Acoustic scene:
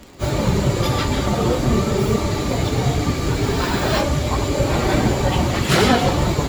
cafe